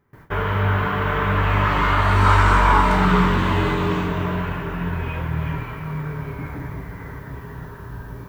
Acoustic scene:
street